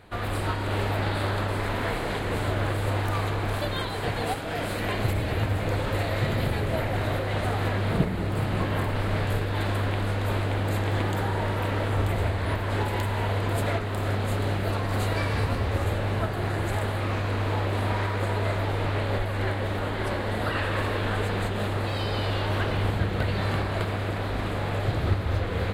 London Bridge - Walking up to Tate Modern
binaural, city, field-recording, london, london-underground, metro, station, train, tube, underground